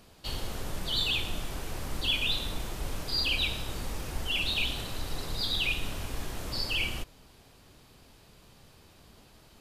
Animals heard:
Dark-eyed Junco, Red-eyed Vireo